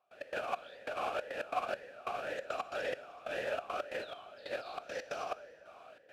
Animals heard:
Dusky Flycatcher, Fox Sparrow, Mountain Chickadee